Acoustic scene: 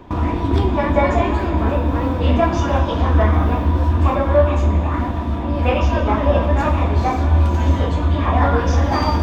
subway